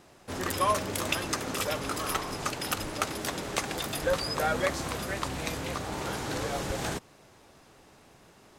Horse Buggy Tour Guide New Orleans
Recorded with an H4n Zoom in the French Quarter New Orleans.